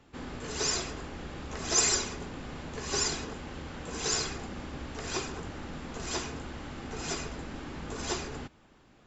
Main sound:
slide rail